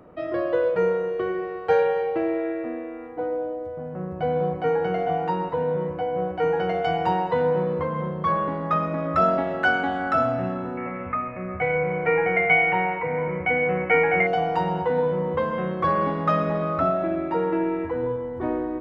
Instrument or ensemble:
solo piano